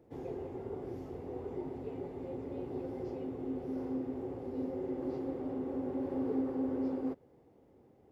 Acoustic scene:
subway